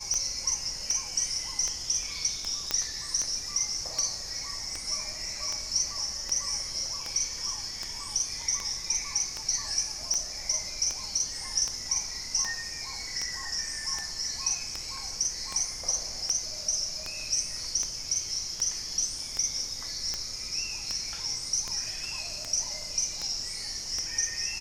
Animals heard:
Black-faced Antthrush, Black-tailed Trogon, Dusky-capped Greenlet, Dusky-throated Antshrike, Hauxwell's Thrush, Paradise Tanager, Plumbeous Pigeon, Red-necked Woodpecker, Spot-winged Antshrike, Undulated Tinamou, unidentified bird